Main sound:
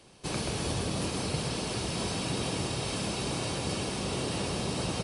wind